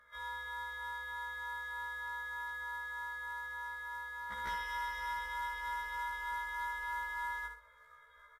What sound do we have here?
Himalayan Singing Bowl #30
Sound sample of antique singing bowl from Nepal in my collection, played and recorded by myself. Processing done in Audacity; mic is Zoom H4N.
Lots of short taps in this sample and no droning.
ring, meditation, singing-bowl, ding, strike, tibetan-bowl, harmonic, clang, drone, gong, tibetan, percussion, metal, chime, hit, ting, metallic, brass, bronze, bowl, bell